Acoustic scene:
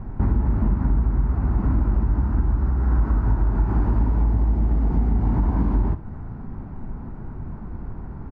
street